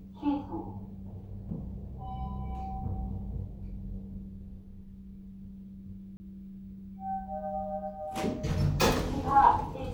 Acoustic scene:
elevator